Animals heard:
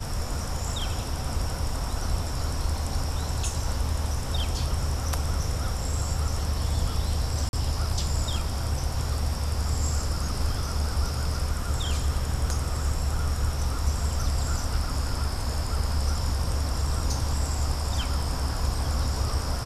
American Crow, Cedar Waxwing, Northern Flicker, Swamp Sparrow